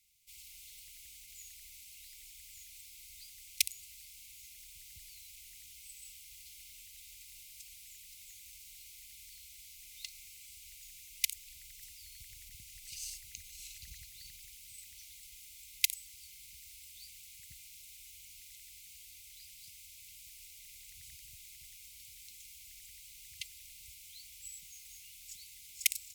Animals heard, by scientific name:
Poecilimon jonicus